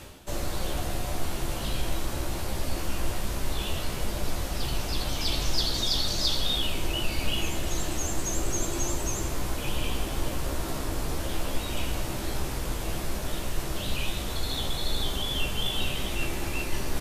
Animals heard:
Black-and-white Warbler, Ovenbird, Red-eyed Vireo, Veery